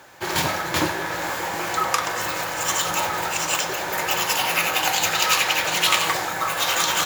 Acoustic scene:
restroom